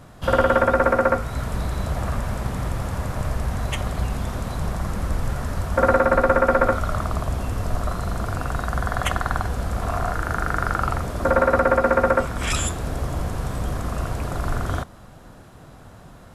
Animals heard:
Common Grackle, Red-winged Blackbird, unidentified bird